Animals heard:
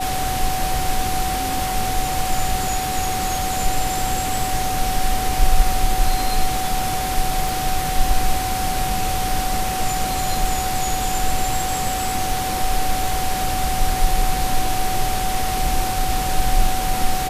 Golden-crowned Kinglet, Mountain Chickadee